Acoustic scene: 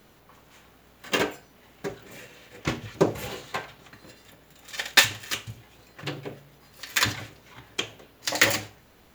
kitchen